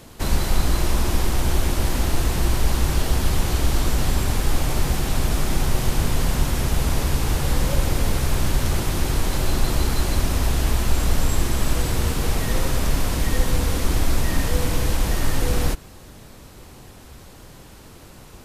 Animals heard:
Blue Jay, Golden-crowned Kinglet, Mourning Dove, Ovenbird, Yellow-rumped Warbler